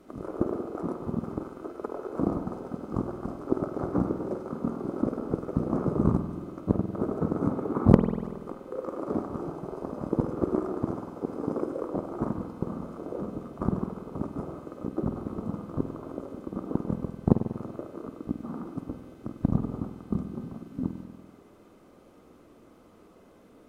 Simply rotating a small pepper mill
home, kitchen, cooking, food